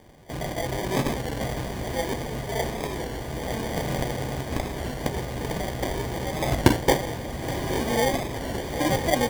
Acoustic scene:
restaurant